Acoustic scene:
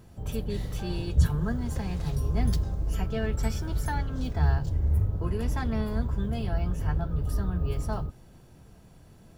car